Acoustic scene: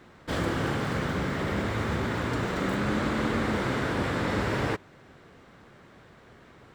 street